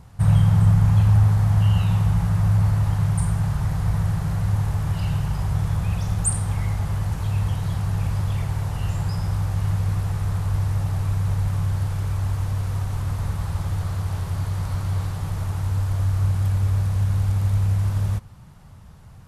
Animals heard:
Gray Catbird, Veery, unidentified bird